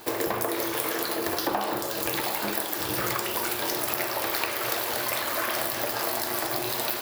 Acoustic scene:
restroom